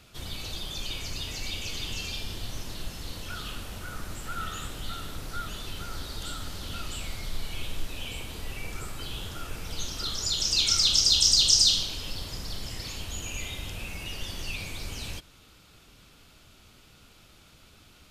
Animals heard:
American Crow, American Robin, Black-capped Chickadee, Chestnut-sided Warbler, Ovenbird, Red-eyed Vireo, Veery